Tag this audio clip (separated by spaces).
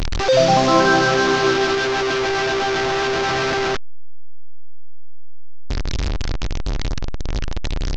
congratulations finish game happy video-game win yay